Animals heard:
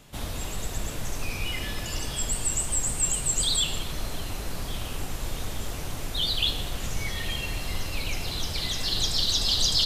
Black-and-white Warbler, Black-capped Chickadee, Black-throated Green Warbler, Ovenbird, Red-eyed Vireo, Wood Thrush